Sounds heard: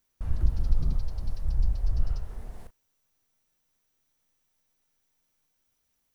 bird, wild animals, animal